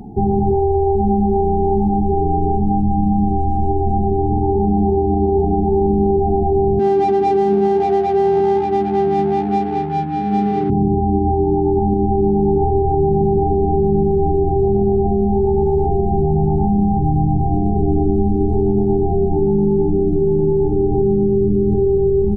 This sample is part of the "SineDrones" sample pack. 2 minutes of pure ambient sine wave. Resembling singing bowls, but these are purely synthetic.